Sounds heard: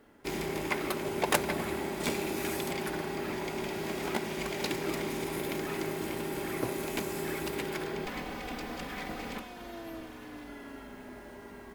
printer, mechanisms